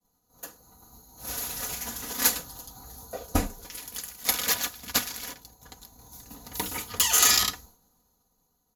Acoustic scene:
kitchen